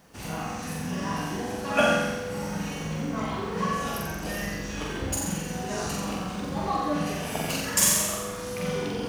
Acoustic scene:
restaurant